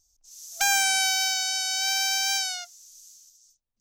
Squeaky Toy, high pitched, squeze, squeak, squeal, in, long-002
A rubber dog toy chicken being slowly squeazed to let out a long shrill squeal and lots of air escaping
dog, plastic, rubber, squark, squeak, toy